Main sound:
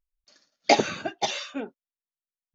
cough